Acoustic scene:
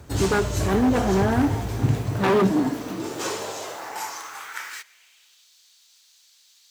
restaurant